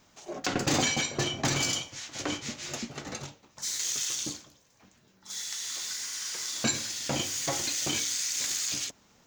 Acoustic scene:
kitchen